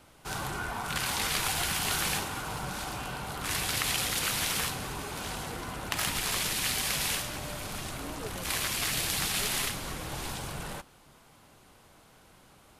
130926-005 Leicester Square Fountain
Sept 2013 recording of traffic at Leicester Square Fountain, London.
Part of an architectural student project investigating the city.
chatting, London, water